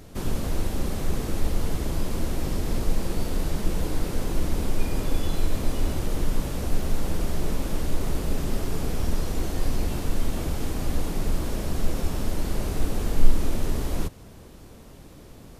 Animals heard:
Black-throated Green Warbler, Hermit Thrush